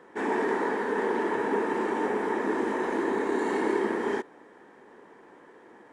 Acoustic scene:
street